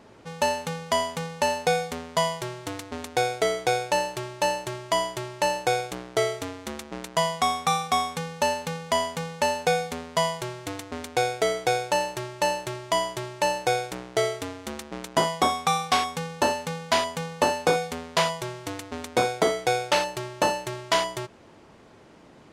Let Me See Ya Bounce (8-Bit music)
"Let Me See Ya Bounce" is an 8-Bit-style music piece that brings back the retro game vibes. Purely synth-crafted.
It is taken from my sample pack "107 Free Retro Game Sounds".
8bit, audio, game, music, retro